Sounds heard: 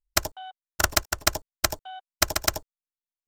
computer keyboard, typing, domestic sounds and home sounds